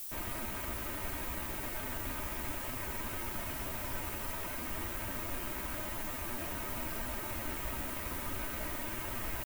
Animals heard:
Dusky Flycatcher, Fox Sparrow, Mountain Chickadee, Western Tanager